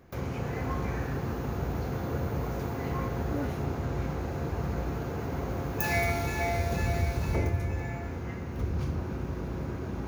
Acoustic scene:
subway